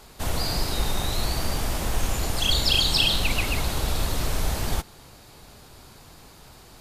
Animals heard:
Blackburnian Warbler, Eastern Wood pewee, Mourning Warbler, Ovenbird, Pine Warbler